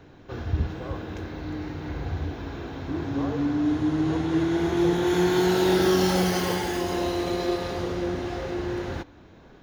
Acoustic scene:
street